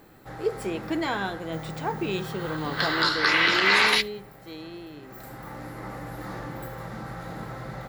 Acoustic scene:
crowded indoor